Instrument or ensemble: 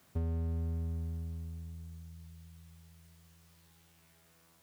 piano